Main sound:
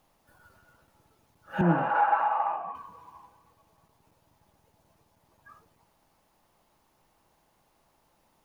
sigh